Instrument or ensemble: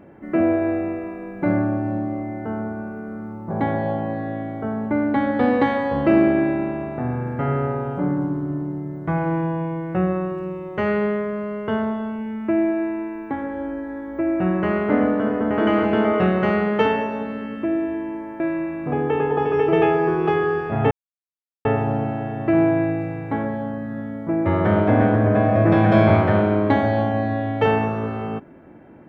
solo piano